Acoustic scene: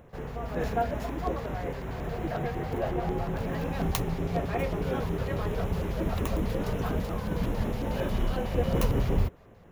bus